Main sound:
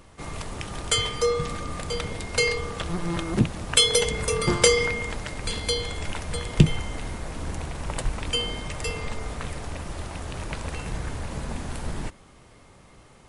cowbell